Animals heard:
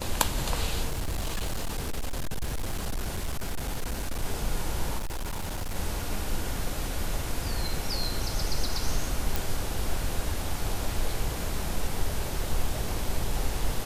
Black-throated Blue Warbler